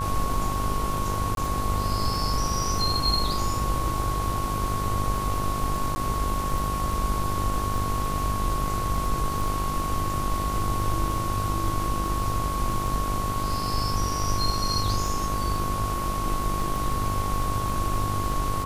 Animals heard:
Black-throated Green Warbler